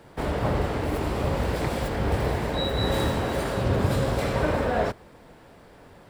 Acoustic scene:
subway station